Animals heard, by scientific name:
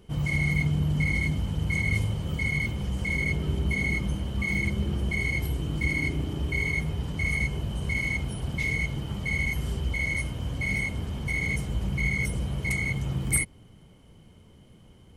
Oecanthus rileyi